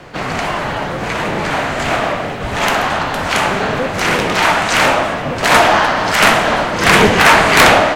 AMBIENCE MANIFESTATION SANT CELONI (FORA LES FORCES D'OCUPACIÓ)
Manifestation in Sant Celoni (Catalonia). People call let the occupation forces leave in Catalan